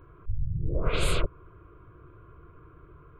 filtered noise, supposed to symbolize 'making something larger'
nice, swoosh, noise, effect, earcon